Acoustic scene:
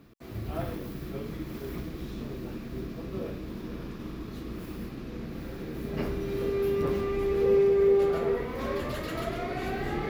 subway